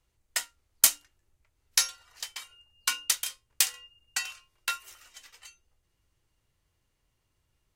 Kitana vs big crobar
Me clashing a Kitana sword on a really big crowbar.
Might sound a bit like some kind of fight.
clash, crobar, fight, Kitana, sword